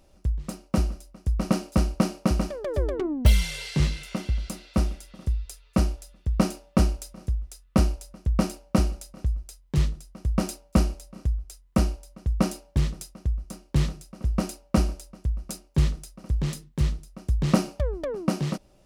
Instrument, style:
drum kit, dance